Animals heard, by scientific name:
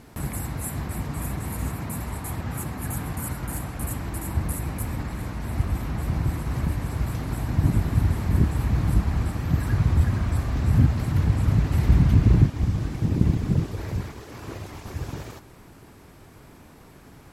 Yoyetta celis